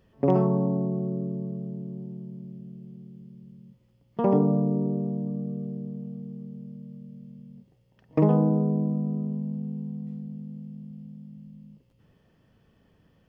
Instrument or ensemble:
electric guitar